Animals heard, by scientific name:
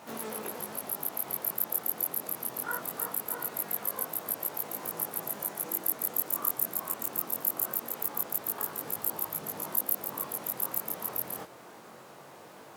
Decticus verrucivorus